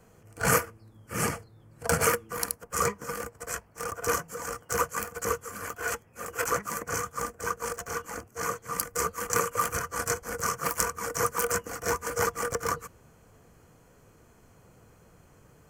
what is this
Sawing a piece of wood with a hand saw.